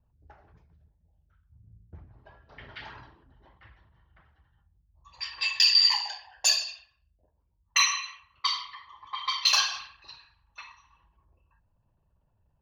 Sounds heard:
cutlery dishes